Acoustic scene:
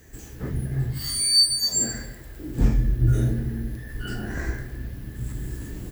elevator